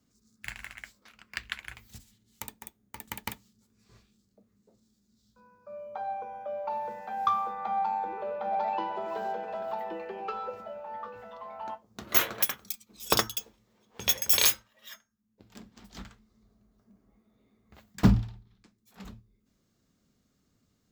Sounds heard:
cutlery dishes, keyboard typing, phone ringing, window open close